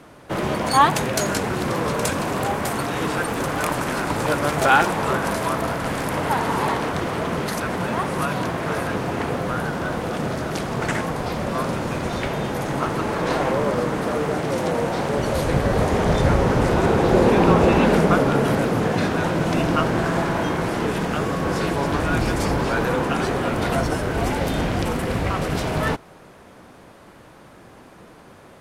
20100806.stockholm.street.ambiance
ambiance along the Strandvagen in Stockholm. Olympus LS10 recorder
ambiance, city, field-recording, footsteps, pedestrian, stockholm, talk, traffic, voices